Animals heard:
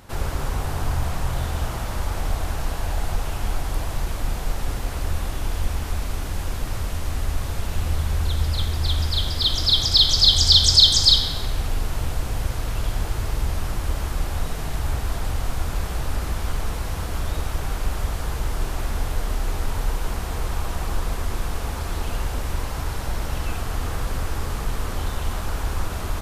Ovenbird, Red-eyed Vireo